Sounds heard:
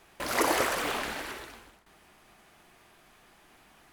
ocean, water